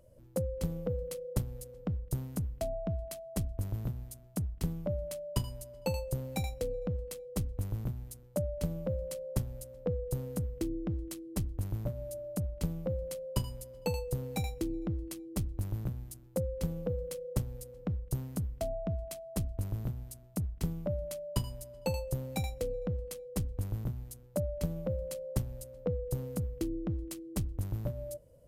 It was unbelievably: little needle star dance burned my heart. Op-z mix
alien, astro, cosmos, dance, dream, edm, effect, electro, electronic, fun, future, groovy, idm, laser, music, sci-fi, soundesign, soundtrack, space, spaceship, synth